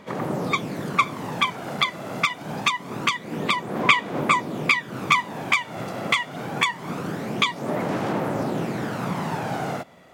Single Coot calling, wind noise in background. MKH60 + MKH30 into SD Mixpre-3, decoded to mid-side stero with free Voxengo plugin. Recorded near Centro de Visitantes Jose Antonio Valverde (Doñana National Park, Spain)